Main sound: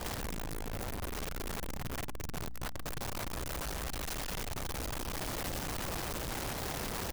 mosquito